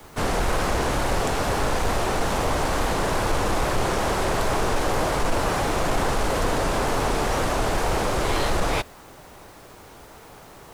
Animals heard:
Steller's Jay